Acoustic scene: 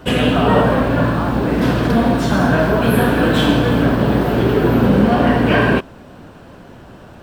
subway station